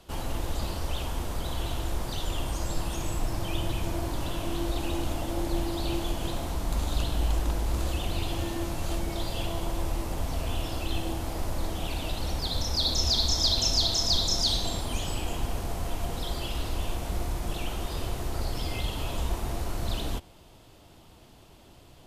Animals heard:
Blackburnian Warbler, Ovenbird, Red-eyed Vireo